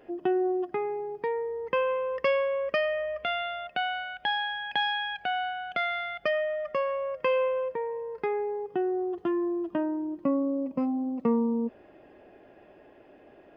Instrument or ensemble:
electric guitar